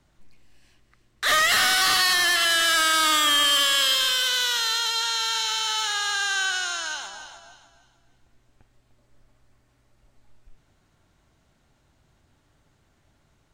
moan9 ECHO
a base moan of a woman with echo for erie and horror effect
moan, haunted, erie, moaning, horror, woman